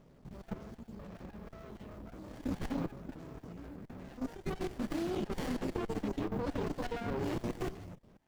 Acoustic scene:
crowded indoor